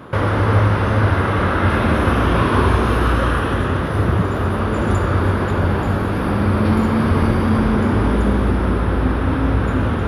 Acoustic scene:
street